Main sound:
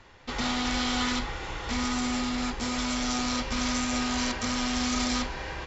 slide rail